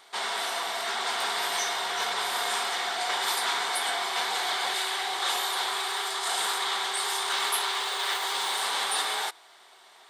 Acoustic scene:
subway